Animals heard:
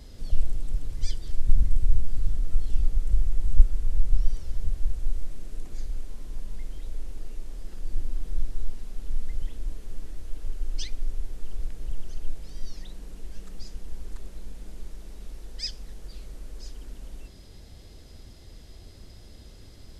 Hawaii Amakihi, Palila